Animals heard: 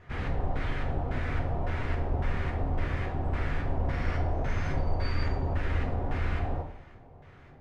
Black-throated Green Warbler